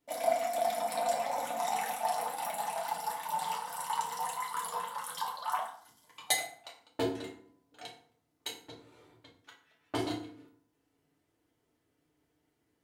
Pouring water from jug
drip, dripping, drop, drops, giessen, giesskanne, jug, kanne, liquid, por-out, pour, pouring, rain, raining, shower, splash, wasser, water, watering-can, wet